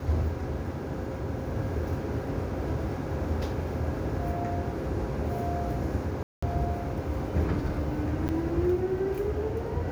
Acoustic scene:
subway